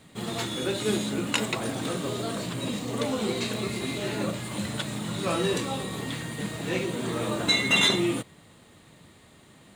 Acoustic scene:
crowded indoor